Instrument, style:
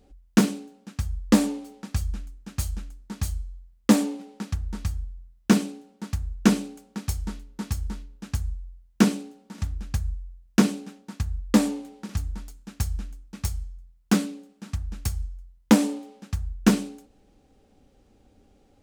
drum kit, hiphop